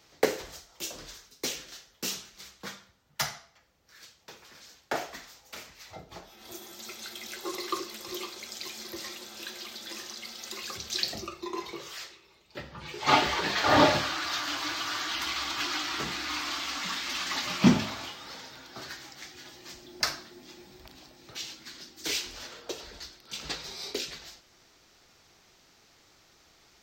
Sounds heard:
footsteps, light switch, running water, toilet flushing